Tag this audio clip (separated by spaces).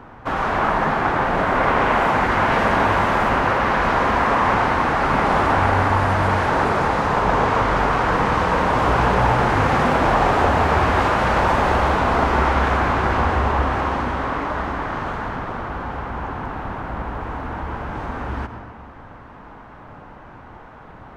bridge bys don parkway pass subway toronto traffic under valley